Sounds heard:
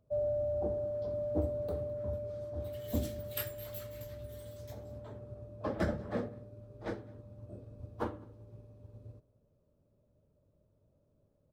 bell ringing, door open close, footsteps, keychain